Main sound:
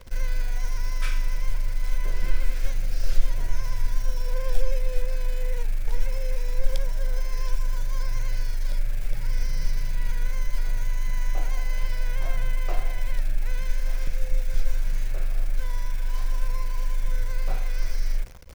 mosquito